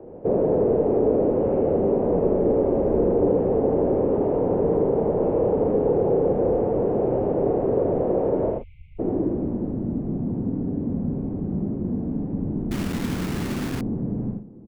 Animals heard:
Black-throated Green Warbler